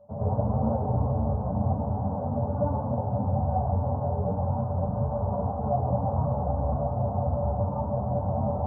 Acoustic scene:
residential area